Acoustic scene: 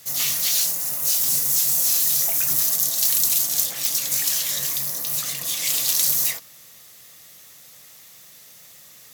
restroom